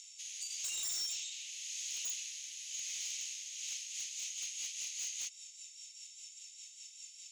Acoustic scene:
elevator